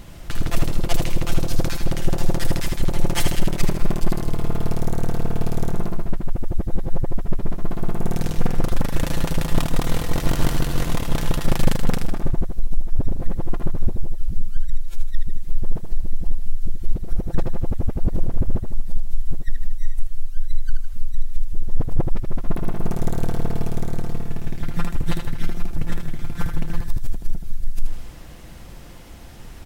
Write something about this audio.
Flange Feedback
Sound experiment: A flanger on a feedback loop.
abstract, digital, electronic, experiment, glitch, lo-fi, modulation, noise, sci-fi, sound-design, synthesis